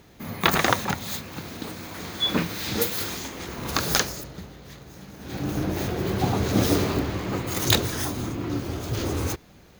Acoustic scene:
bus